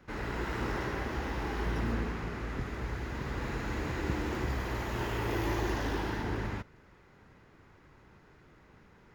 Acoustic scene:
street